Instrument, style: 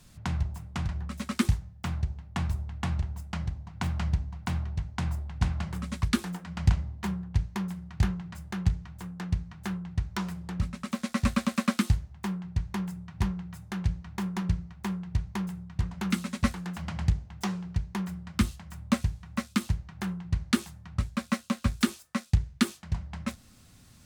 drum kit, jazz